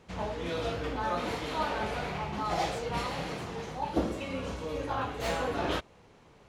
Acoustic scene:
cafe